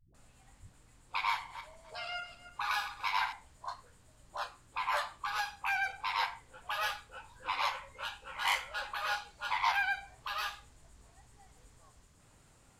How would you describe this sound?
Flamingo Calls, Ensemble, A
Audio of a group of American Flamingos calling at the Jacksonville Zoo in Florida. There were about 20 of them. I've removed a large amount of noise that was present. A child can be heard screaming at the beginning.
An example of how you might credit is by putting this in the description/credits:
The sound was recorded using a "H1 Zoom recorder" on 22nd August 2017.
american, bird, call, calls, ensemble, flamingo, group